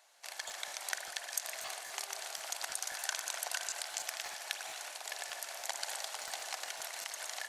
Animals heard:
Hawaiian Petrel